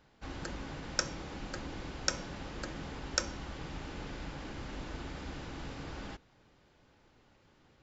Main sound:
valve